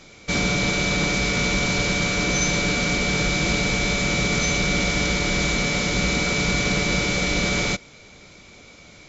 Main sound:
pump